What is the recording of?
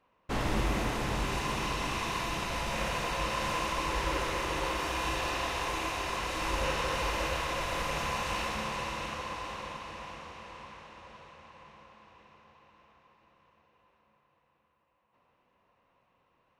Result of a Tone2 Firebird session with several Reverbs.
experimental, dark